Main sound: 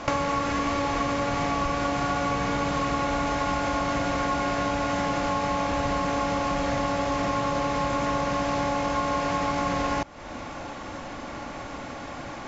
fan